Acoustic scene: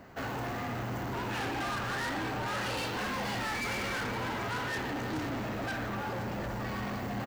park